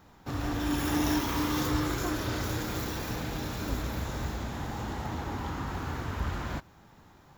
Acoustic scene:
street